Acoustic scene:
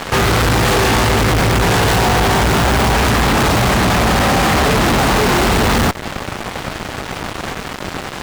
street